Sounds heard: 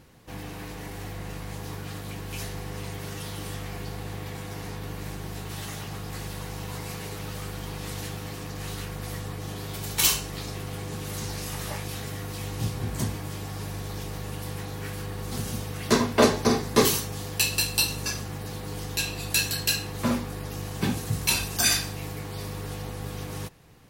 cutlery dishes, microwave, running water